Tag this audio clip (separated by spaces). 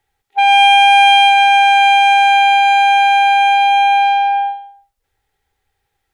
alto G5 good-sounds multisample neumann-U87 sax single-note